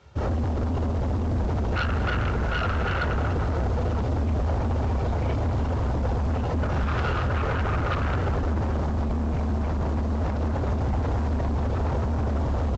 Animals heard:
American Crow